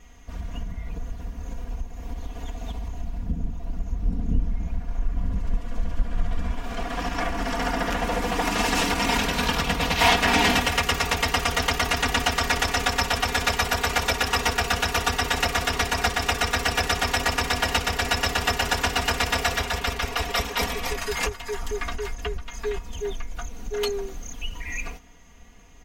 Indian Auto rickshaw, start leave and approach
sound, soundeffect, foley, Location, sfx